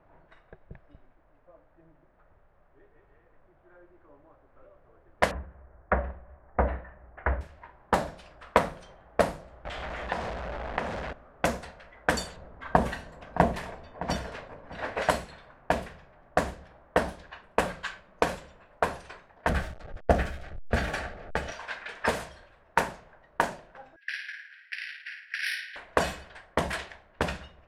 masse demolition gp
man hitting a wall with a sledge wave stereo ,48kHz ,16bits,recorded with H4N zoom with internal mics and home made softy
field, outside, recording